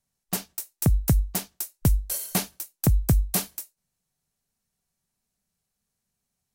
Rock drum loop played on Yamaha electronic drums, edited in audacity